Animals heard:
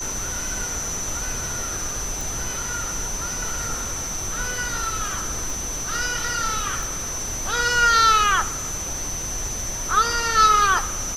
Hadada Ibis